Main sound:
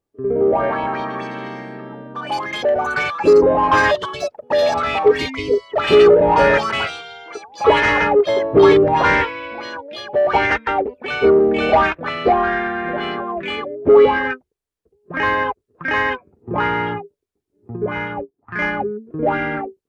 guitar